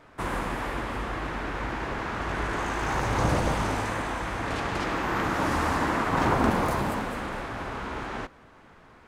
London UK Traffic 2 Feb 2013
This is a stereo recording of traffic ambience in Greenwich, London, UK. This recording is unedited, so it will need a bit of spit and polish before use.
bus, car, city, early, london, morning, road, traffic, uk, urban, van